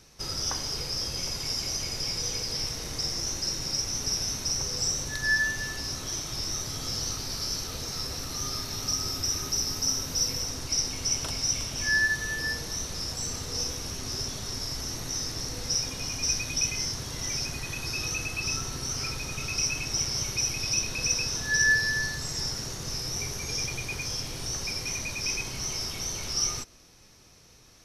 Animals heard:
Black-billed Thrush, Great Antshrike, Undulated Tinamou, White-winged Becard, unidentified bird